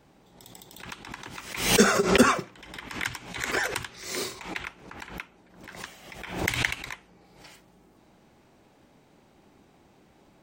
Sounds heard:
keyboard typing